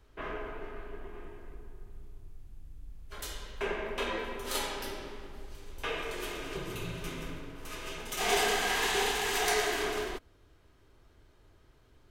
A plastic object hits a metal object and they fall on a stone floor in an empty basement. Recorded in stereo with RODE NT4 + ZOOM H4.